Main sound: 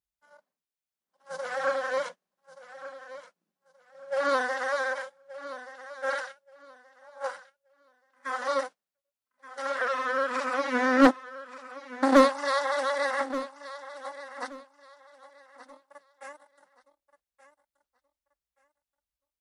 insect buzz